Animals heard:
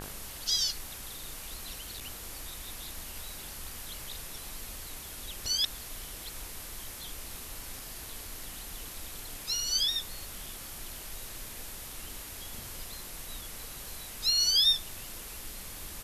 Eurasian Skylark, Hawaii Amakihi